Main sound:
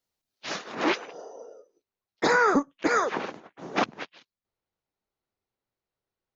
cough